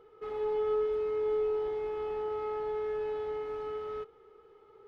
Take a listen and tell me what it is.
Air Raid Siren Test
warning, Saint-Petersburg, emergency, air-raid, defense, field-recording, siren, civil-defense, Russia